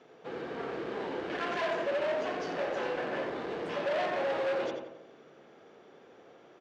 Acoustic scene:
subway